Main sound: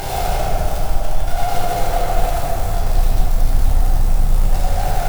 mosquito